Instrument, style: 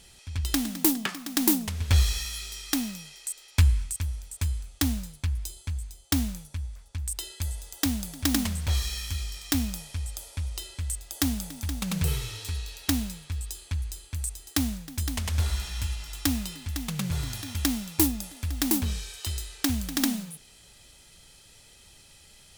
drum kit, pop